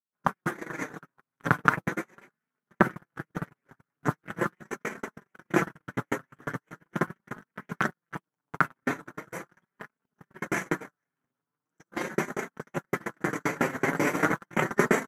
Zoom H4, Sony MDR7509, Wavelab 5 sound editing
My favorite italian coffee-maker, with surrounding movements of the mics, even with the vapor. Very organic sound. Enjoy.
house, bouillant, vapor, cafetiere, coffee, recording